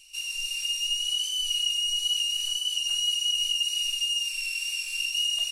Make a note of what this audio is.
long sound of a tea kettle whistling, before the burner is turned off and the kettle stops its whine.
real, tea, whistle